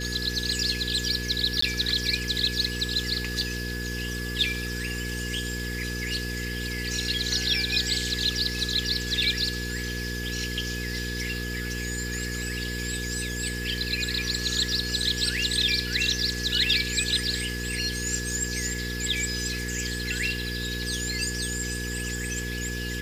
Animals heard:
Red-cheeked Cordonbleu, Red-faced Crombec